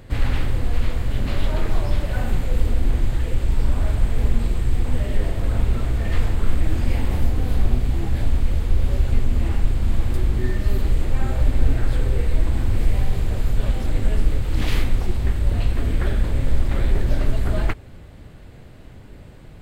LAX Airport
Recorded December 2006 in Los Angeles Airport LAX
atmosphere, airport, announcement, ambience, field-recording, los-angeles